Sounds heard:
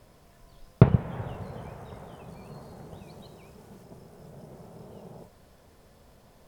fireworks, explosion